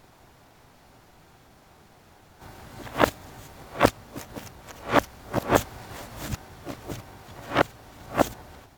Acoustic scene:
kitchen